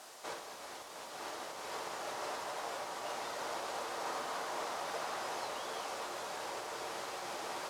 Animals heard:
Black-throated Green Warbler